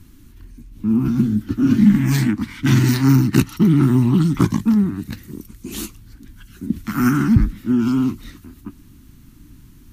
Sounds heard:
growling, dog, domestic animals and pets, animal